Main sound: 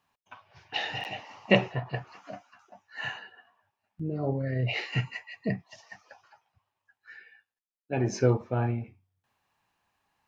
laughter